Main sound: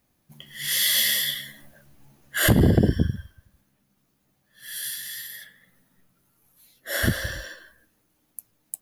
sigh